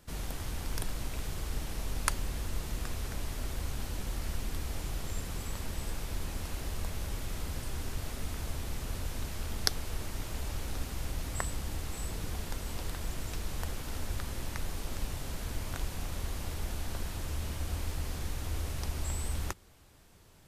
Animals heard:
Golden-crowned Kinglet